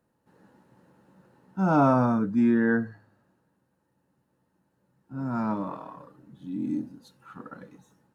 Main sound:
sigh